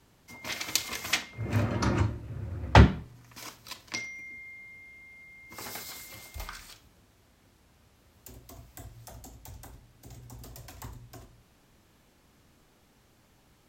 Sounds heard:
keyboard typing, phone ringing, wardrobe drawer open close